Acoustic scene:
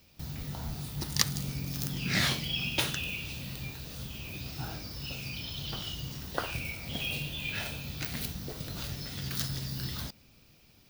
park